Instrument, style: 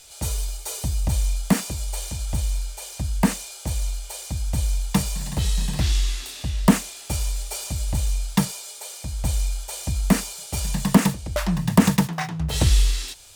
drum kit, hiphop